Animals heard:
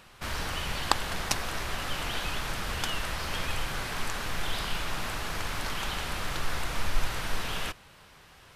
Red-eyed Vireo, Scarlet Tanager